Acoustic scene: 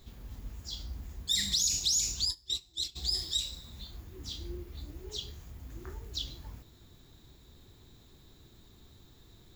park